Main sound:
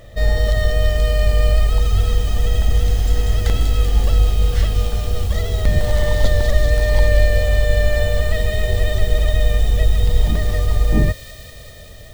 mosquito